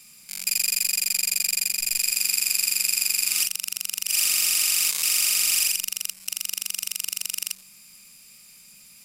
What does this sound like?
IBM library terminal
recorded with coil mic
recording, emf, sound